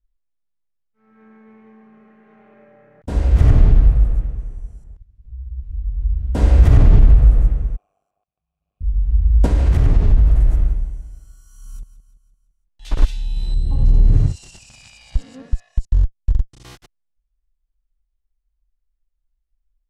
Impact Metal Texture
Metal and oxide impact.
Big crush of metal.
big, Impact, crushes, oxide, Metal, Smash, scrap